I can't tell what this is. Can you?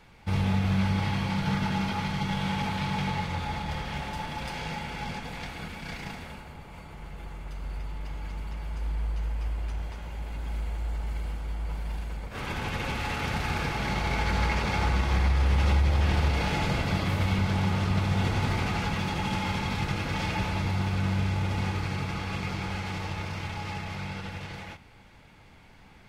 Vibrating compactors
Work on the street
work, street, town, noise, city